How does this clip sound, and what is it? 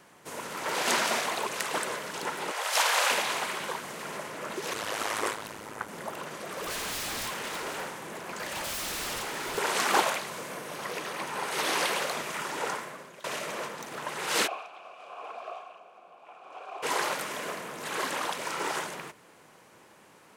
20130405 soft.waves.13
soft waves splashing on the beach at Pehoe Lake (Torres del Paine National Park, Chile)